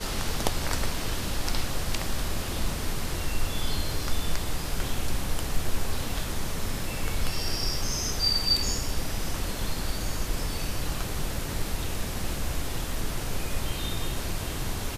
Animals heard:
Black-throated Green Warbler, Hermit Thrush